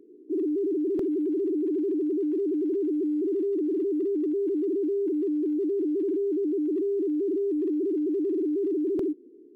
This sound is like a serial transmission of a message. I won't say what it is, but the message is easy to decode, because if people knew what it says they would want to share it with their friends anyway. Not that I expect everyone who hears it to try to decode it. I can make other variations of this, just send me a message.
decode, feeling, message, serial, serialtrans, sound, thought, transmission, universal